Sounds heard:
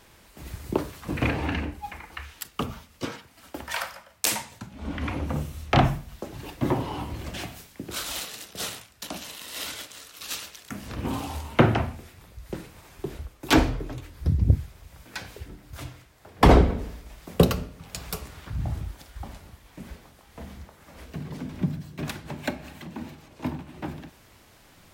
door open close, footsteps, wardrobe drawer open close